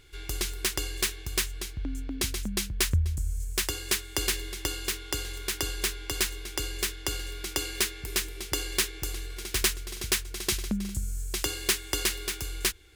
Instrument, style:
drum kit, afrocuban